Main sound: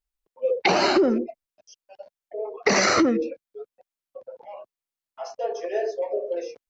cough